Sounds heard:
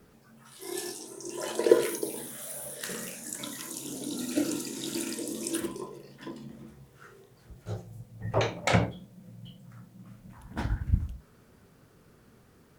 door open close, footsteps, running water